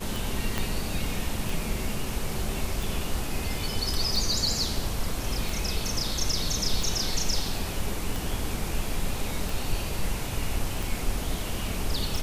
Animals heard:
American Robin, Black-throated Blue Warbler, Chestnut-sided Warbler, Ovenbird, Wood Thrush